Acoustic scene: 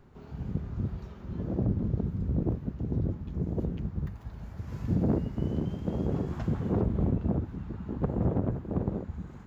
street